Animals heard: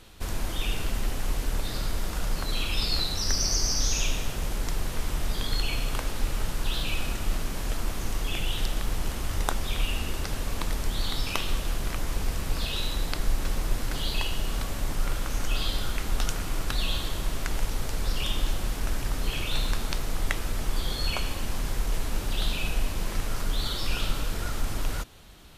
American Crow, Black-throated Blue Warbler, Red-eyed Vireo